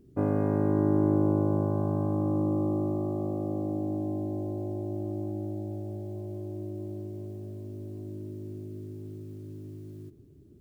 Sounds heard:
keyboard (musical), musical instrument, music